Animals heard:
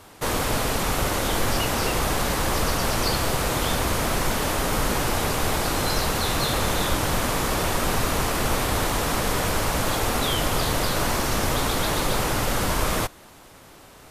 Dusky Flycatcher, Fox Sparrow, Mountain Chickadee